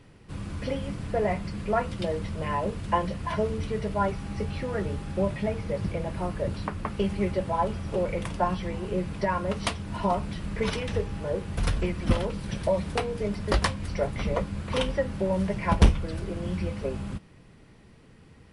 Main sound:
airplane